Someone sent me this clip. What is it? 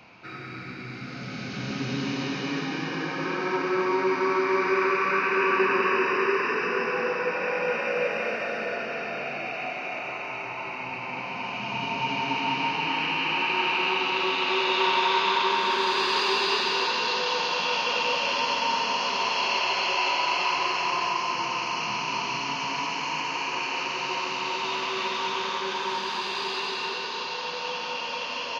ambinet hell
ambient, anxious, background-sound, creepy, drama, haunted, hell, spooky, terrifying, terror